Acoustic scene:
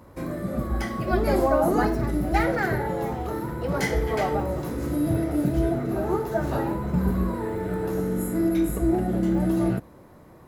crowded indoor